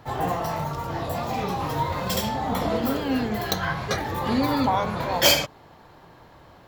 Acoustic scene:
restaurant